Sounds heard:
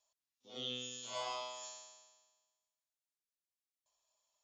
speech synthesizer, speech, human voice